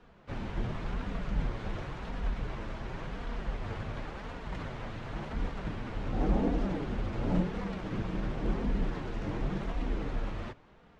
A brief mono recording of an afternoon thunderstorm. There is a tad of background traffic noise.